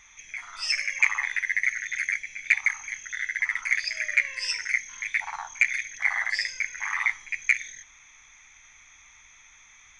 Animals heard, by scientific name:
Dendropsophus minutus, Dendropsophus nanus, Phyllomedusa sauvagii, Physalaemus albonotatus, Pithecopus azureus